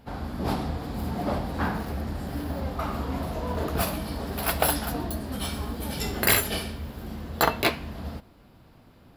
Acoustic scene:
restaurant